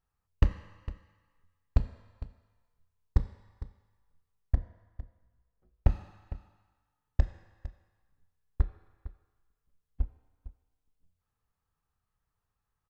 16 Bar Guitar Kick with Reverb at 88bpm
(use PO-12 018)